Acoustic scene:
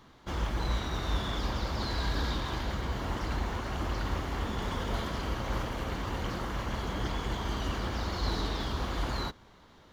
park